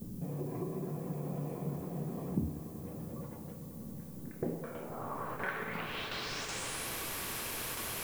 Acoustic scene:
restroom